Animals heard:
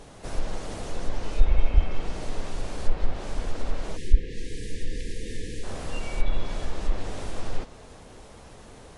Wood Thrush